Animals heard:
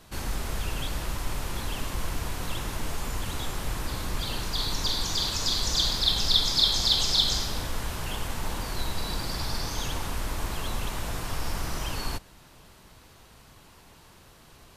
Black-throated Blue Warbler, Black-throated Green Warbler, Ovenbird, Red-eyed Vireo